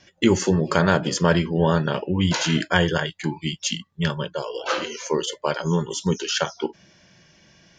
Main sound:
sniff